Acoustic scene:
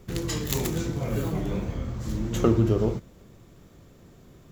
restaurant